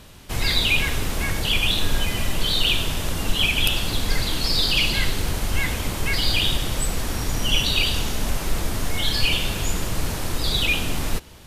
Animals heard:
Black-throated Green Warbler, Red-eyed Vireo, White-breasted Nuthatch, Wood Thrush